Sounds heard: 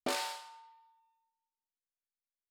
snare drum, drum, percussion, musical instrument, music